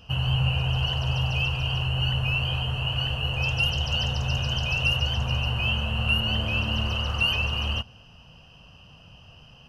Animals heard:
Swamp Sparrow